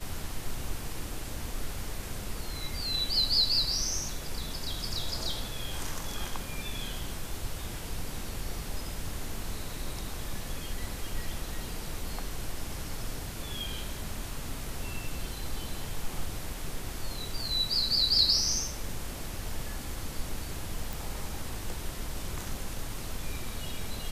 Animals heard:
Black-throated Blue Warbler, Blue Jay, Hermit Thrush, Ovenbird, Winter Wren